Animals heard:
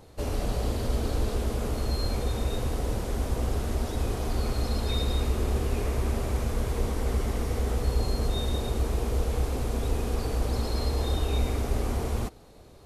Black-capped Chickadee